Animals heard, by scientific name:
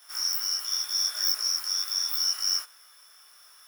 Eumodicogryllus bordigalensis